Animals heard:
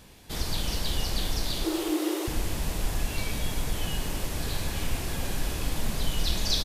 Blue Jay, Ovenbird, Red-eyed Vireo, Wood Thrush